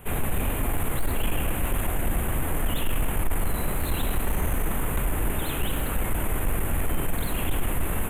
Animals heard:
Black-throated Blue Warbler, Red-eyed Vireo